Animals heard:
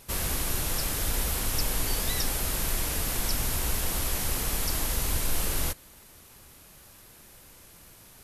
Hawaii Amakihi, Warbling White-eye